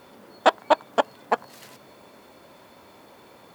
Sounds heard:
chicken and rooster, fowl, livestock and farm animals and working animals, animal